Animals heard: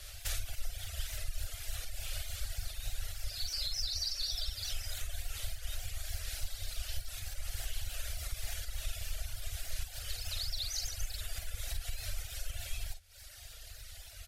Rose-breasted Grosbeak, Yellow-rumped Warbler